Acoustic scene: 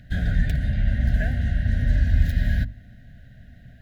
car